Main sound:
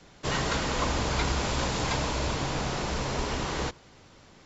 fan